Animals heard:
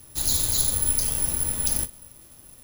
Eastern Chipmunk, Ovenbird, Red-eyed Vireo